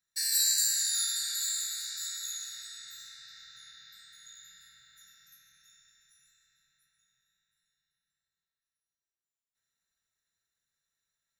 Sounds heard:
chime, bell